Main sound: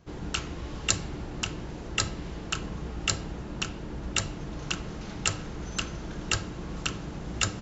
valve